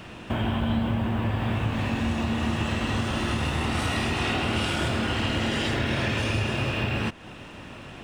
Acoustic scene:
residential area